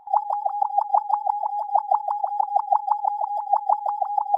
nice ovni
It's an all synthetized sound created on audacity.I wanted to recreat the sound of an ovni, but not one that makes people scared : like there is only one alien in this OVNI but it seems pretty nice.
I started by created a new audiotrack, then I generated Chirps and keeping the default values. Then I duplicated the track and made a stereo track of both.
I add WahWah effect on the track, changing and modulate the different default values (for example, highest dept and a lot of resonance).
After, I add phaser affect on the whole track to make the sound a little bit more spacial. Then I normalized the track.
Last, I raised the speed twice by 2.
Then I Saved and export my sound.
D'après moi c'est un son répété formant un groupe tonique, au timbre harmonique acide,au grain lisse et dynamique.
ovni, alien, ufo, spaceship, sci-fi, space